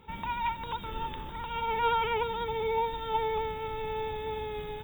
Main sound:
mosquito